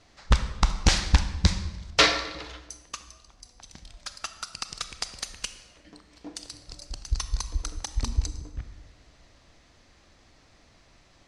mySound LBFR Bakasso
Sounds from objects that are beloved to the participant pupils at La Binquenais the secondary school, Rennes. The source of the sounds has to be guessed.
Bakasso, Binquenais, La, belt, france, leather, metal, my, sound